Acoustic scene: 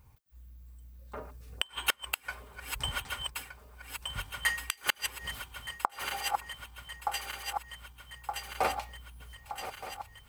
kitchen